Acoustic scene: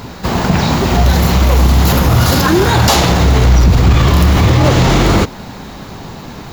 residential area